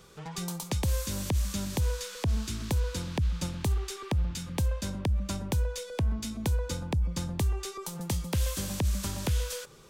Future Rave 128bpm
This sound was created with layering and frequency processing.
BPM 128
Background, Dance, Electronic, Future, Melody, Synthesizer